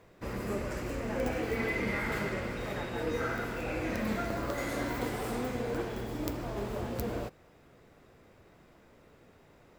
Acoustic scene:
subway station